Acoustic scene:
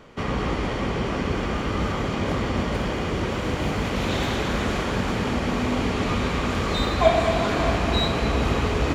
subway station